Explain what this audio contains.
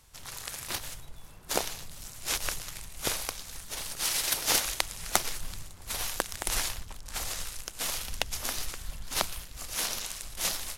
sfx turnschuhe im wald 02
Walking on gravel and leaves in the forest
leaves, forest, Walking, steps, gravel, running